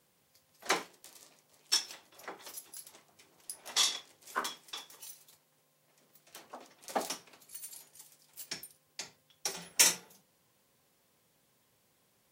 Padlock Chain Lock Unlock
Heavy chain, padlock pulled through metal gate, unlocked. Keys rattle, footsteps, locked again, chain rattle.